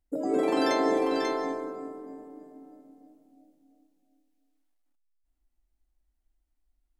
Flashback Sound
dream, flashback, glissando, harp, transition